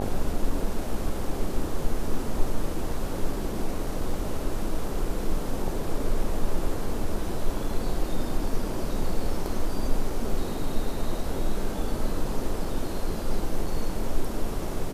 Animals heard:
Winter Wren